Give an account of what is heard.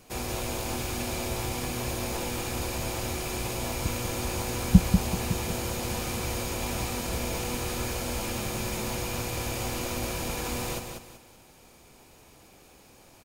Cassette player foley, buttons and playback. Recorded with DR40 and RODE NTG1 from a 2000s era AIWA portable stereo.